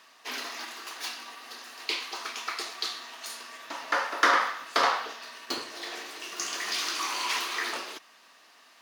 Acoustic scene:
restroom